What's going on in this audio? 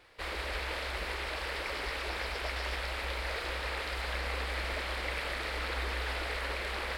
binaural mountain stream and yellowhammer
This track is pretty loopable: the river "Innerste" near "Lautenthal" in the harzmountains / germany. Recorded at the end of May 2009, using the R-09HR recorder and the OKM microphones, together with an A3 adapter, therefor pretty binaural. The river sounds like that at that time of year, but very different now or in the month to come.
binaural, burn, field-recording, harz, harzmountains, river, stream, yellowhammer